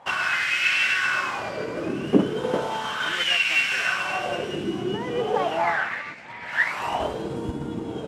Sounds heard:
sawing, tools